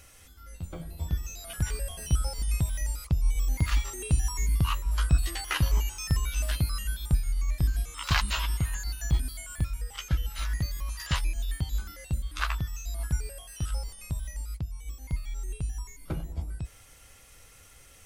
Lucifer beat
Spacey beat with a sample of taking matches out of a box.
spacey, matches, rhythm, chorus, beat